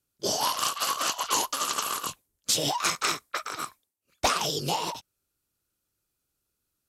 Gremlin laugh
Impression of the typical Gremlins laugh
monster, gremlin, laugh, horror, gremlins, laughing